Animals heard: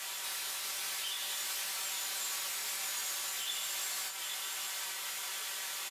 Western Tanager, Yellow-rumped Warbler